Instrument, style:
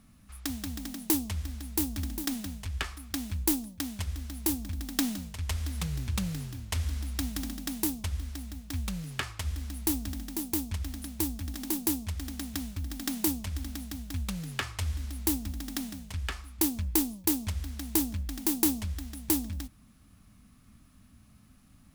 drum kit, latin